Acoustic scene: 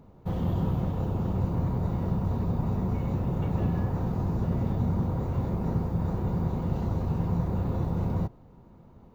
bus